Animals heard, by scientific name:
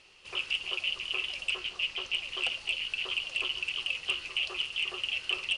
Boana faber, Physalaemus cuvieri, Sphaenorhynchus surdus